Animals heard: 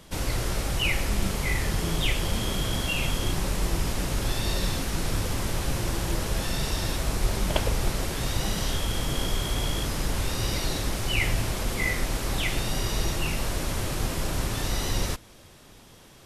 Streaked Saltator, unidentified bird